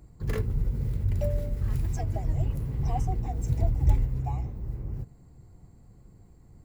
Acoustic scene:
car